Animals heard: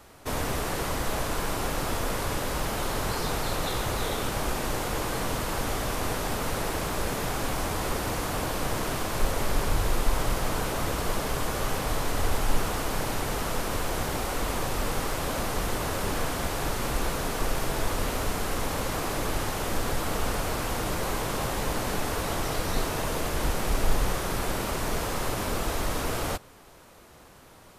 Fox Sparrow